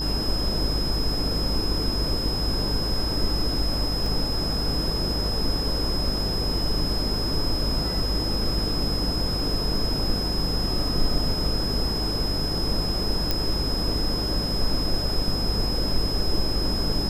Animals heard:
Hermit Thrush